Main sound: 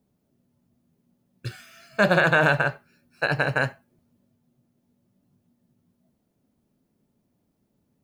laughter